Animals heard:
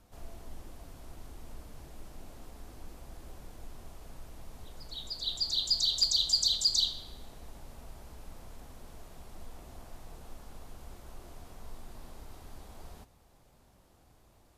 Ovenbird